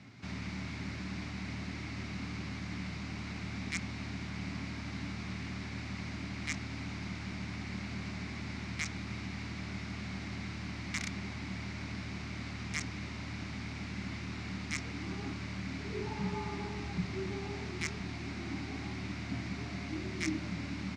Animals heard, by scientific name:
Phaneroptera nana